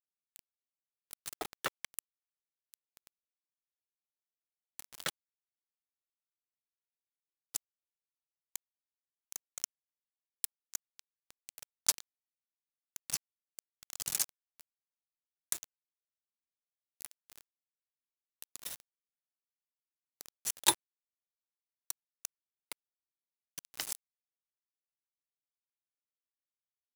Cloths hangers sliding
Sliding cloths hangers in a closet
hangers, cloths, sliding, inside, closet